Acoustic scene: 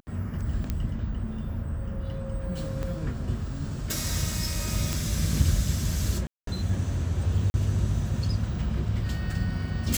bus